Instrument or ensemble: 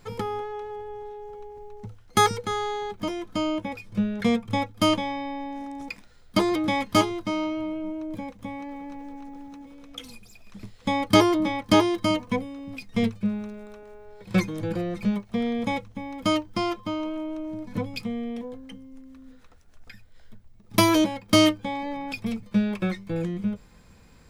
acoustic guitar